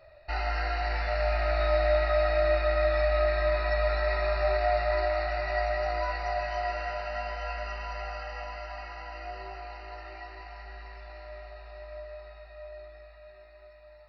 Perhaps useful as a harmonic layer on a bassy pad? Additive synthesis, reverb and unison.
pad, ambient, drone, overtones